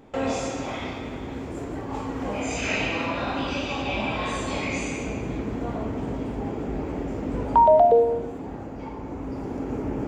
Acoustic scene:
subway station